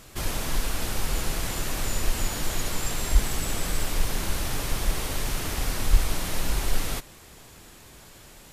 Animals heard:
Golden-crowned Kinglet